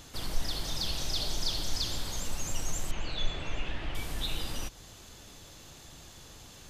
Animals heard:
Black-and-white Warbler, Ovenbird, Red-eyed Vireo